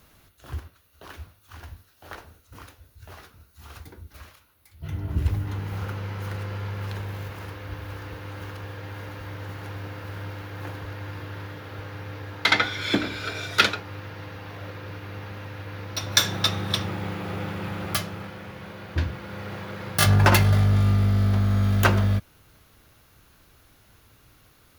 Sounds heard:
coffee machine, cutlery dishes, footsteps, microwave